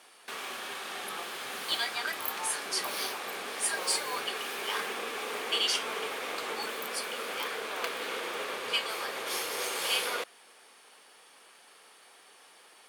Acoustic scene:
subway